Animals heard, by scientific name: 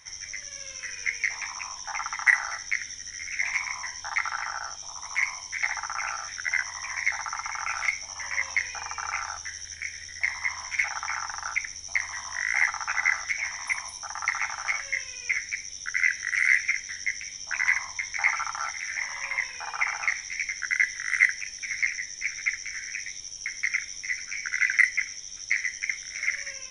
Phyllomedusa sauvagii, Physalaemus albonotatus, Pithecopus azureus